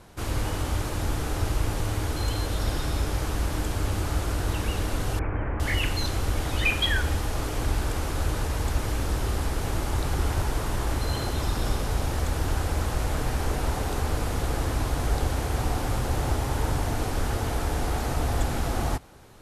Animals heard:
Eastern Towhee, Gray Catbird, Red-eyed Vireo